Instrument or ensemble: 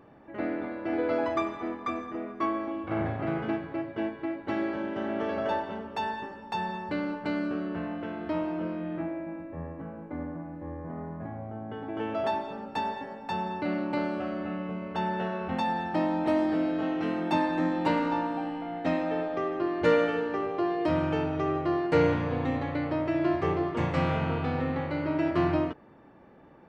solo piano